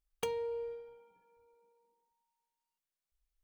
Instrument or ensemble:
harpsichord